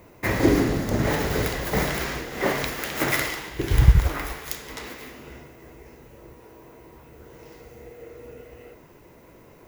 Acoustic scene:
elevator